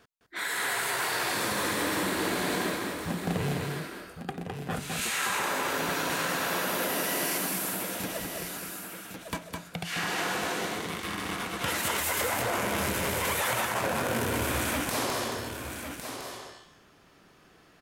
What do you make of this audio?
Baloon Randomness 1
Drum, h5, Zoom